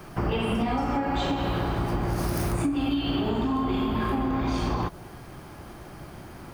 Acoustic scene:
subway station